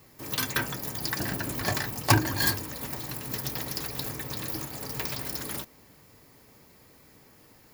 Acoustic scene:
kitchen